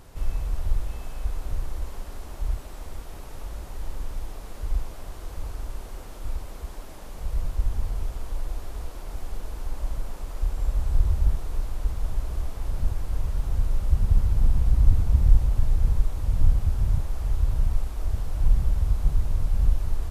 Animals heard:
Golden-crowned Kinglet, Red-breasted Nuthatch